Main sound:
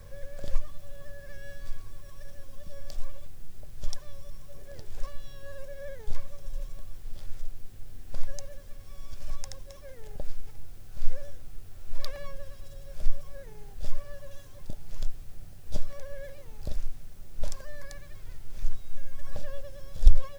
mosquito